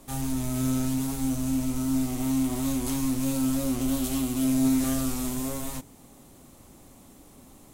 Bee Wasp
This sample loops reasonably well and has very little background noise, which is why I created it.
bee, animal, buzzing, hornet, wasp, real-life, insect